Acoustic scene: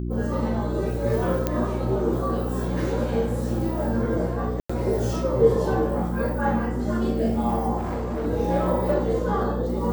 crowded indoor